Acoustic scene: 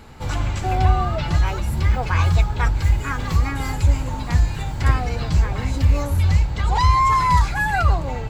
car